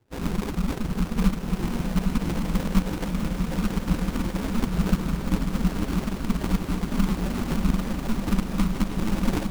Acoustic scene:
bus